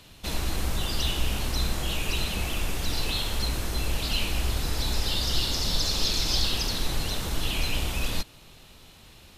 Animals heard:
American Robin, Ovenbird, Red-eyed Vireo, Scarlet Tanager